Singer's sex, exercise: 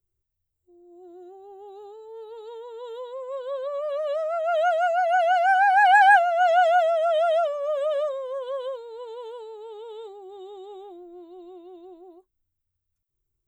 female, scales